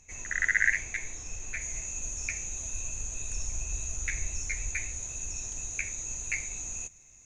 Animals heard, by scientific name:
Pithecopus azureus